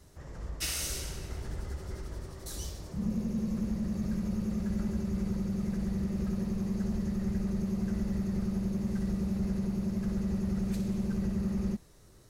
Recorded with an H2, no modifications.
A diesel engine idling on the tracks. I heard the many rhythms in the mechanism and just had to capture.
diesel, locomotive, railroad, train